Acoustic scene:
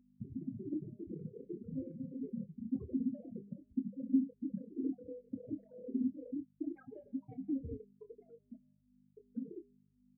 crowded indoor